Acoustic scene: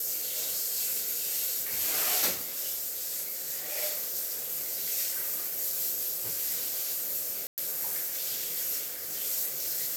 restroom